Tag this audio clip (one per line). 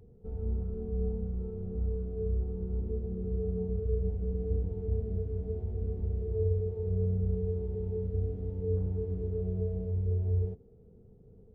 Ambiance
Ambient
Atmosphere
Cinematic
commercial
Drone
Drums
Loop
Looping
Piano
Sound-Design